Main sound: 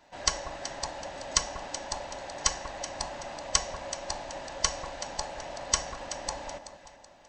valve